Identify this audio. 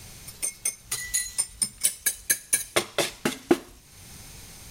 Hitting glass objects